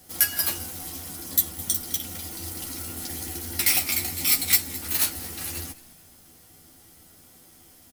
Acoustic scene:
kitchen